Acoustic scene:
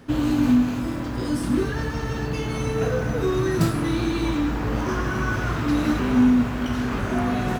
cafe